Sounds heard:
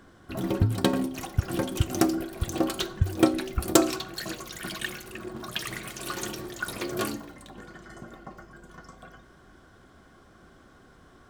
sink (filling or washing), water tap and faucet, domestic sounds and home sounds